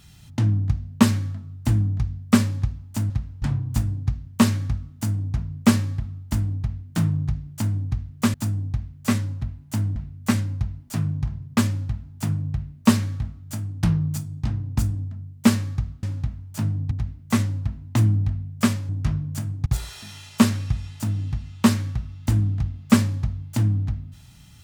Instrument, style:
drum kit, rock